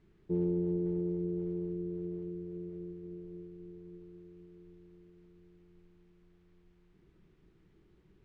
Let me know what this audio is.
F, on a nylon strung guitar. belongs to samplepack "Notes on nylon guitar".